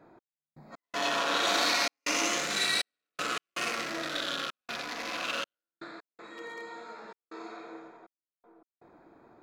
Rusty Spring
Heavily processed VST synth sounds using various phasers, reverbs and filters.